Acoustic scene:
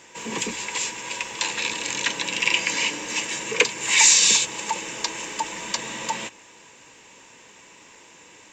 car